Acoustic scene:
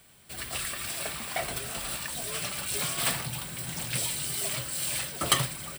kitchen